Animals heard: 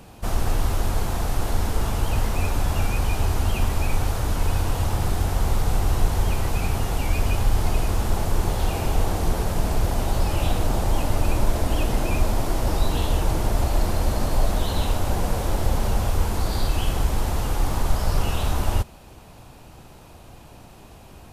American Robin, Red-eyed Vireo